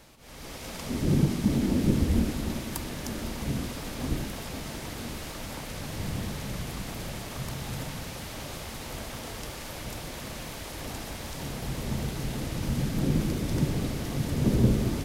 NYC Rain 3B- interior Thunder distant traffic B
NYC Rain Storm; Some traffic noise in background. Rain on street, plants, exterior home. Interior Perspective